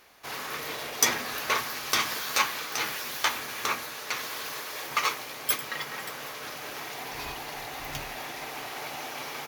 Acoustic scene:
kitchen